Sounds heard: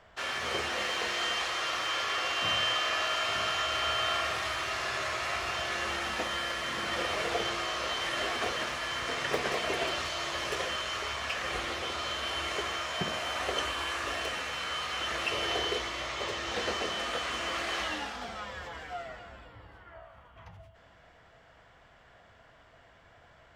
vacuum cleaner